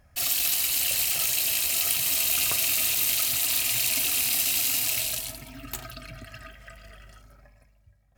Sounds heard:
sink (filling or washing), water tap and faucet, domestic sounds and home sounds